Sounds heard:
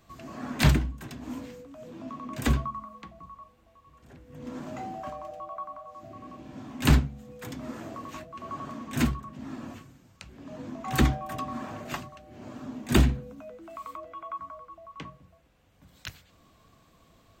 bell ringing, phone ringing, wardrobe drawer open close